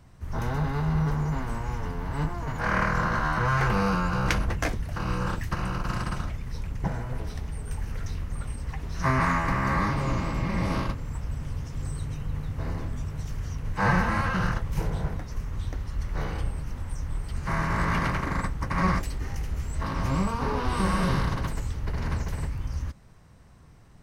Boat Ramp
Large metal wheel rolling on a track supporting the loading ramp of an old ferry boat. Recorded with a Sony MZ-RH1 Mini disc and unmodified Panasonic WM-61 electret condenser microphone capsules.
ramp, gate, dock, boat, loop, door, creaking, field-recording, creak, ferry